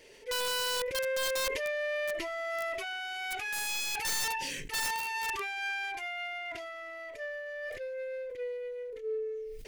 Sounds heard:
wind instrument and woodwind instrument, musical instrument, music